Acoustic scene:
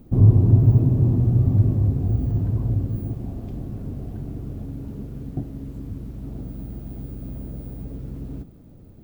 car